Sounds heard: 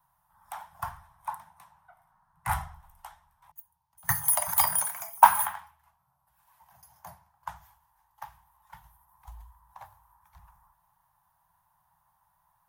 door open close, footsteps, keychain